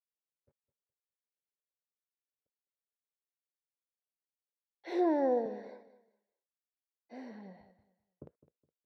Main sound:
sigh